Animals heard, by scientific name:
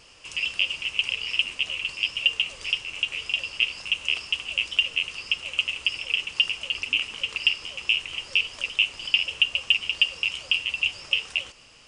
Physalaemus cuvieri, Sphaenorhynchus surdus